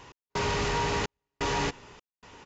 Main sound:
fan